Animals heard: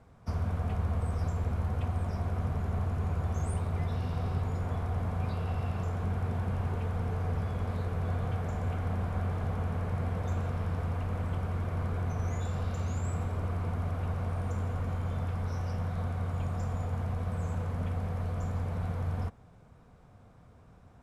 European Starling, Northern Cardinal, Red-winged Blackbird